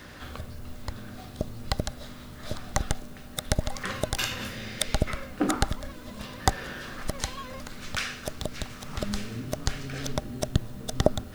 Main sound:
mosquito